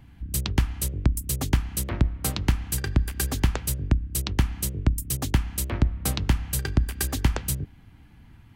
If you would like more techno loops, I can produce more
minimal-house, 126-bpm, dance, drum-loop